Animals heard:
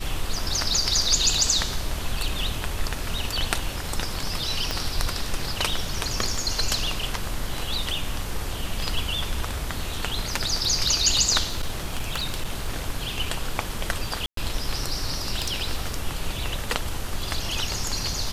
Chestnut-sided Warbler, Red-eyed Vireo